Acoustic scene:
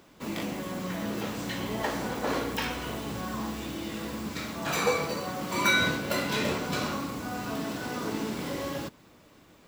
cafe